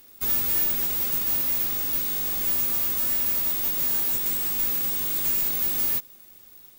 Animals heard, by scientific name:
Acrometopa macropoda